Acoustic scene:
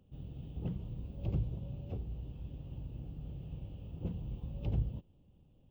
car